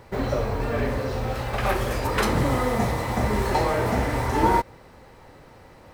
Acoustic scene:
cafe